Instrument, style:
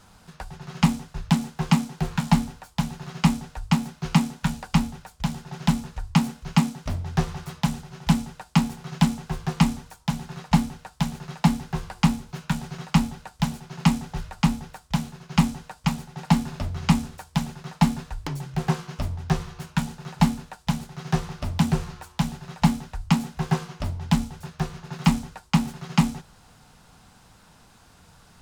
drum kit, neworleans